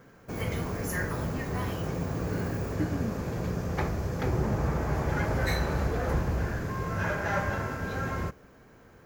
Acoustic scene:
subway